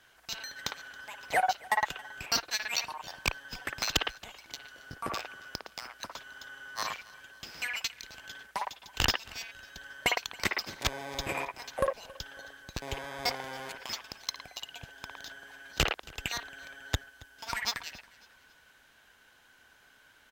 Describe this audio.
Freya a speak and math. Some hardware processing.